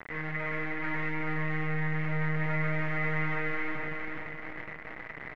06-synSTRINGS90s-¬SW
synth string ensemble multisample in 4ths made on reason (2.5)
d, 1, multisample, synth, strings